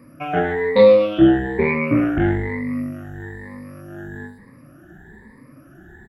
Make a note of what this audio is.
a freehanded introplay on the yamaha an1-x.
freehand, syntheline, yamaha, played, an1-x